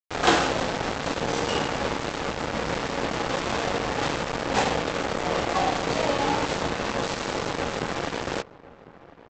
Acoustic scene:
restaurant